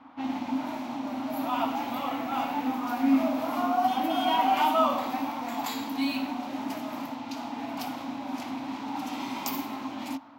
workers cuban alley +bandsaw
Group of cuban men working in an alley-like street in old Havana, recorded from 100m away. bandsaw heard frequently, resonating off buildings.
alley, bandsaw, construction, crowd, cuba, echo, walla, workers